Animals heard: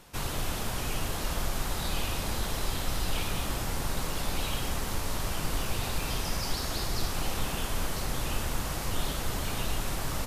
Chestnut-sided Warbler, Red-eyed Vireo